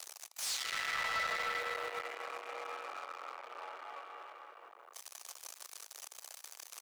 Magic, Spell, Sorcery, Enchant, Appear, Ghost.
appear, fantasy, Magic